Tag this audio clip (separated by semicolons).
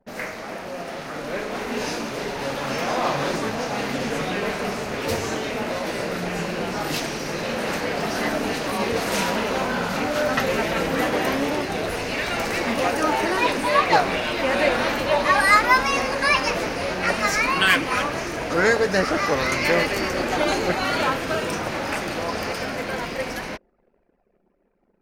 soundwalk; binaural; street-noise; accordion; talk; ambience; city; spanish; field-recording; spring